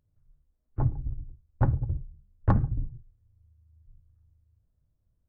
This is the sound of a door being pounded on far away or in another room. Could be good for a horror or thriller